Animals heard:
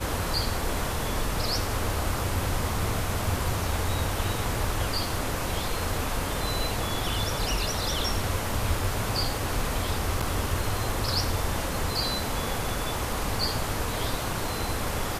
Dusky Flycatcher, MacGillivray's Warbler, Mountain Chickadee, Western Tanager